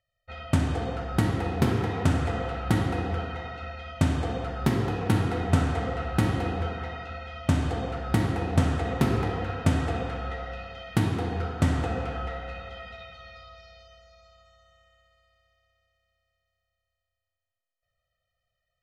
Big rythmic toms with bell-like resonances
energetic, cyborg, drums, dramatic